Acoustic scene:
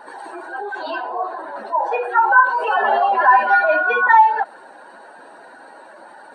cafe